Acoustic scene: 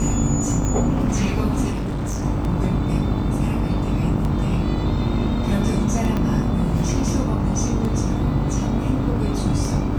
bus